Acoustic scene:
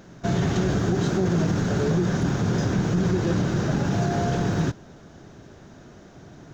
subway